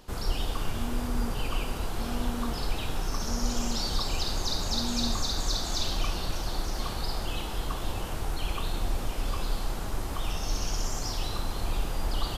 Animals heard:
Black-throated Green Warbler, Northern Parula, Ovenbird, Red-eyed Vireo, Unknown Mammal